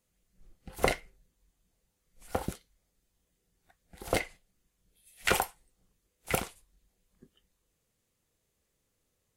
revolver holster 01
Holstering and unholstering a Colt 45 replica in a heavy leather holster.
colt, gun, holster, revolver, unholster